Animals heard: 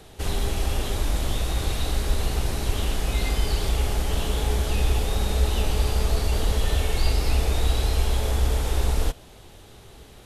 American Robin, Eastern Wood-Pewee, Wood Thrush